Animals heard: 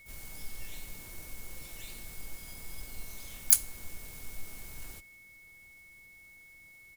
Black-throated Green Warbler, Red-eyed Vireo